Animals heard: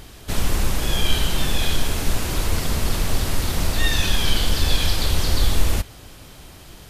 Blue Jay, Ovenbird